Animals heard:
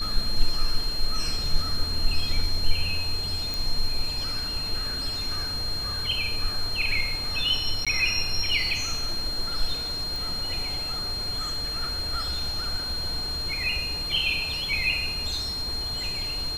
American Crow, American Robin, Black-throated Green Warbler